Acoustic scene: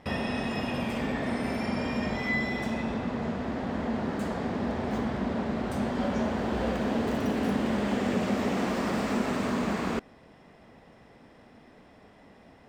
subway station